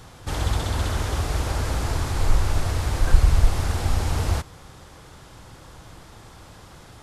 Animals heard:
Belted Kingfisher